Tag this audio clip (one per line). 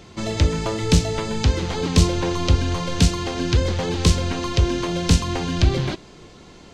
base
bass
beat
clap
dance
disco
drum
electronic
kick
leads
loop
original
pop
snare
synth
techno
Tecno
track